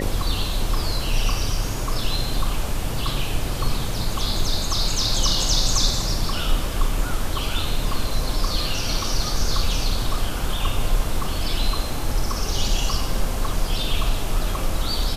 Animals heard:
Black-throated Blue Warbler, Northern Parula, Ovenbird, Red-eyed Vireo, Unknown Mammal